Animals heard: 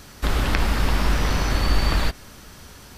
Black-throated Green Warbler